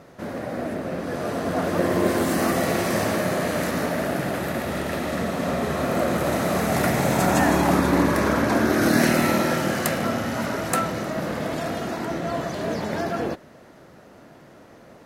This recording was made in Medina, Marrakesh in February 2014.